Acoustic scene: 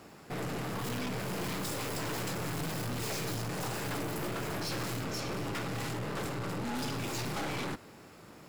elevator